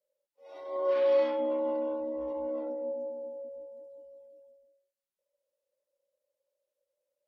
cymbal resonance
cymbal processed sound